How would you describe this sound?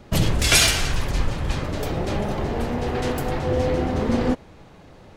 Mono recording of a crane collecting the metal waste and loading it onto a ship. Recorded with DPA-4017 -> Sonosax SX-R4.
rijeka, sonosax-sx-r4